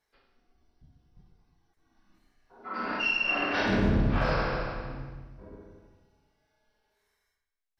Dungeon gates
Some cool 'Prison gate' door sound I made from nawarwohl02's creaky old door sample.